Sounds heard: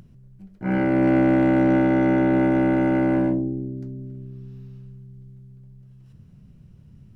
bowed string instrument, musical instrument, music